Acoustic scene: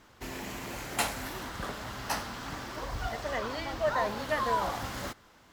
park